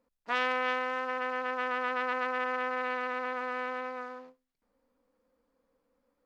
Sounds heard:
trumpet, brass instrument, musical instrument, music